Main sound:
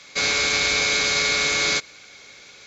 pump